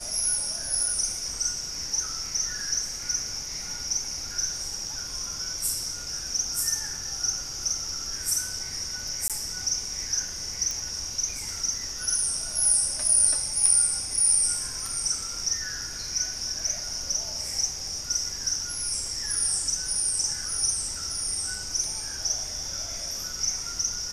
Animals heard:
Dusky-throated Antshrike, Gray Antbird, Plumbeous Pigeon, Ruddy Pigeon, White-throated Toucan